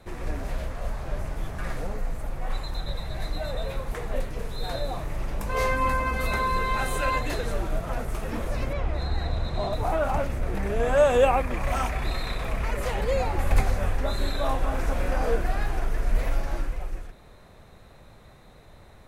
Tràfic a Tanger
This is the traffic sound in the market of Tanger. The police make sound their whistles. The conductors its klaxon. People shout. The recording has taken with a Edirol-09HR.
claxon, hard, market, policeman, tanger, traffic